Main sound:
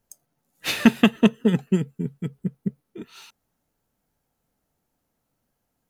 laughter